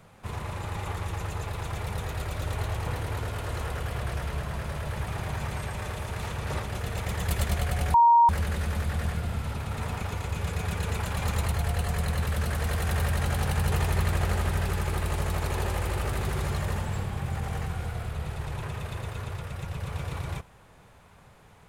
Construction Bulldozer Diesel
Bulldozer recorded with a Zoom H4N internal Microphones plus Sanken CS-3
Bulldozer, Construction, Diesel, Engine